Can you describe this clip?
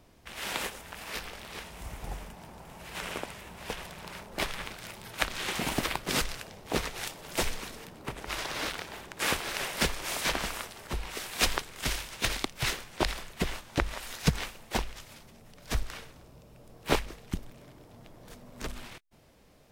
08 Footsteps on leaves; close; open space
Footsteps on leaves; Close; open space; footsteps; leaves; bass walking step walk